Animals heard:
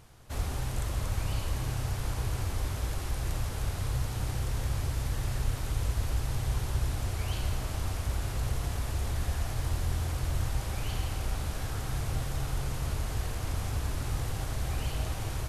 Great Crested Flycatcher